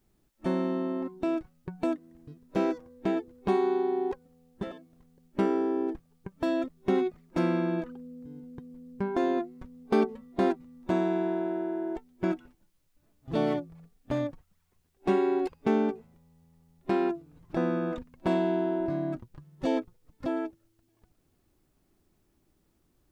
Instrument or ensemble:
acoustic guitar